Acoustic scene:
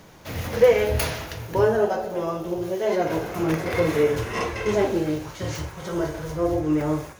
elevator